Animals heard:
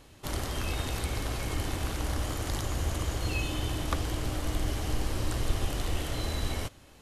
Black-capped Chickadee, Tufted Titmouse, Wood Thrush